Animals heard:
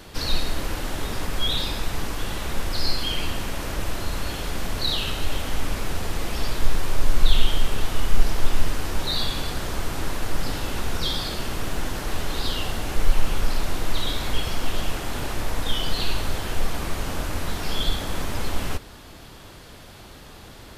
Black-throated Green Warbler, Blue-headed Vireo, Red-eyed Vireo